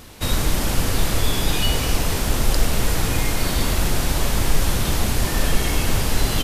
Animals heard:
Eastern Wood pewee, Wood Thrush